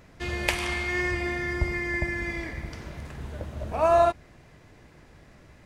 The sounds of Sumo (ritual cries and body contact) recorded at Ryogoku Kokugikan Stadium, Tokyo Japan.
mini-disc
bout, dohy, fat, field-recording, full-contact, gy, Japan, Japanese, Japanese-language, ji, Kokugikan, mawashi, Nippon, rikishi, Ryogoku, sport, sports, sumo, sumo-wrestling, Tokyo, traditional, wrestle, wrestling